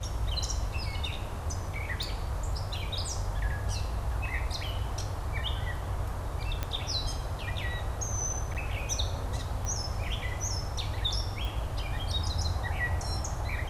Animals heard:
Gray Catbird